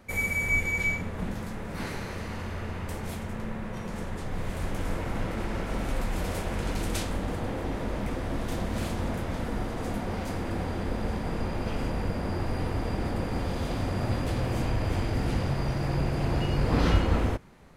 tube to Mornington 2
Using my Zoom H4n I recorded a tube (London Underground) journey from Camden to Mornington Crescent.
camden, field, london, metro, recording, tube, underground